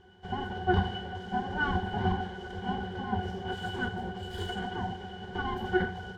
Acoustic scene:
restaurant